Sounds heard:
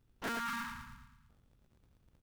wind instrument and woodwind instrument, musical instrument, music